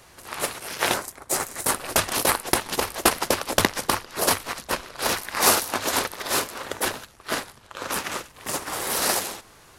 sfx turnschuhe auf kieselsteinen 03
Walking on pebbles with sport shoes
pebbles, walking